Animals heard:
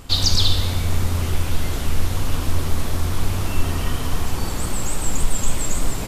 Black-and-white Warbler, Ovenbird, Rose-breasted Grosbeak, Wood Thrush